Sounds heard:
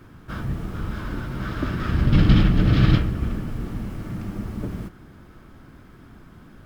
wind